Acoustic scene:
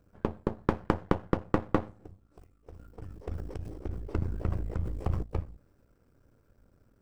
kitchen